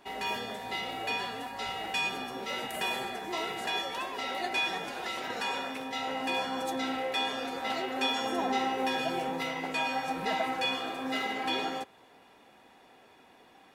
A brief clip from my nephew's wedding, just as the bride enters the church. He's a professional musician
(percussion), friends from various bands came to play at the wedding.
Recorded with the built-in stereo mic of a mini-DV camcorder.
bells, wedding-march